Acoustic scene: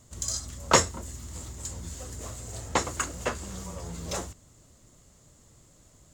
restaurant